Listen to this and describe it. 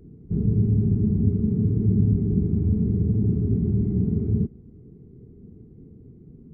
Dissonant Winds
A cool effect starting out with a Minor second tone tapering off with drone.
Atmosphere, Background, Cinematic, Dissonant, Drone, Electronic